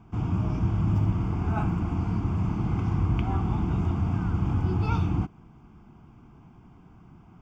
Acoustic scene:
park